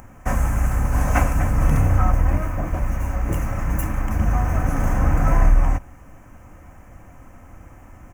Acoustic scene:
bus